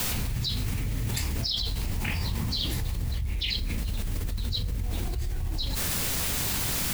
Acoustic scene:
park